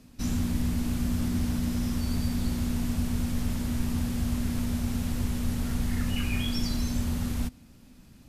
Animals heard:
Black-throated Green Warbler, Swainson's Thrush